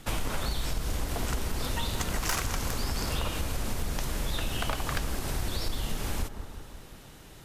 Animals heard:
Red-eyed Vireo